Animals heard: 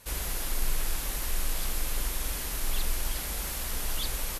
House Finch